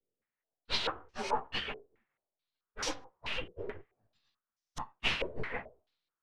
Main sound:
cough